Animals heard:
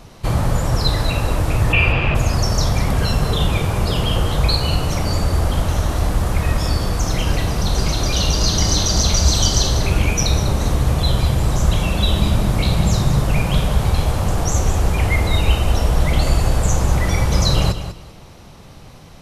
Gray Catbird, Ovenbird